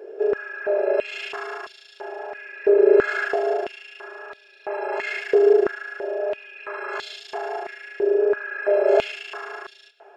Oscillating electronic machine
Hand created from synths and layering. Enjoy!
alert, alien, electronic, machine, sci-fi, signal, sound-design